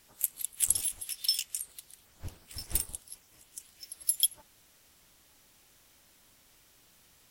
Key noises
Keys noises/shaking. Recorded in audacity in mono (My First Upload!!!)
home, keys